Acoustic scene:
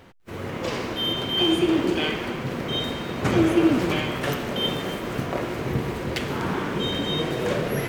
subway station